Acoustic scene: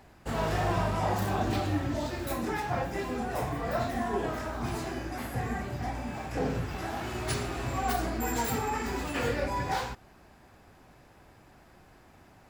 crowded indoor